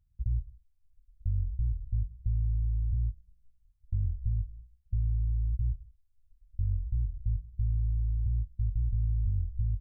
Zulu 90 C Dub Bassline
Roots rasta reggae
rasta, Roots, reggae